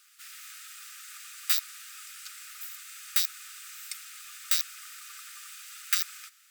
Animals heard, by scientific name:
Poecilimon zimmeri